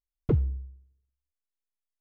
Simple synthetic kick drum bass sound, made with Propellerheads Reason.
bass, kick, muffled, Smooth